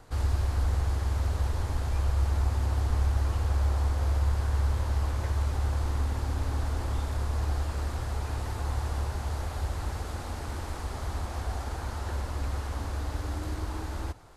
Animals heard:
American Robin, Eastern Towhee